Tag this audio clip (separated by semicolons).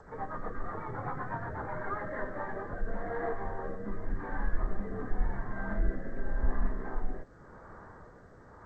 Arcade; soundscape; ambience; Machine; computer; coins; Games; Seaside